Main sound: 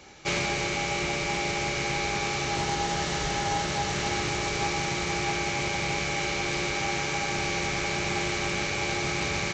pump